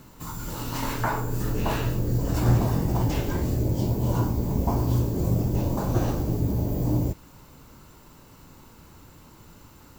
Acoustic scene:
elevator